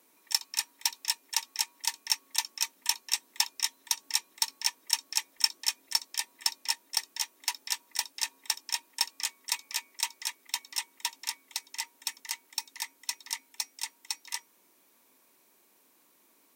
20090405.clock.stereo.dry
clock ticking. Sennheiser MKH60 + MKH30 into Shure FP24 preamp, Edirol R09 recorder